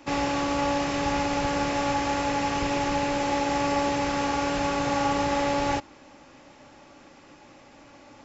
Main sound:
fan